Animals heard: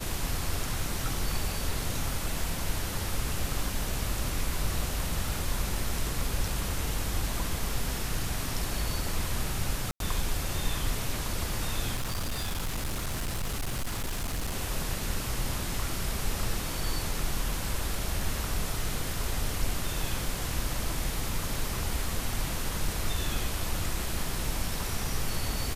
Black-throated Green Warbler, Blue Jay